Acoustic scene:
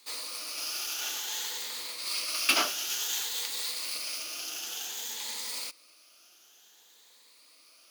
kitchen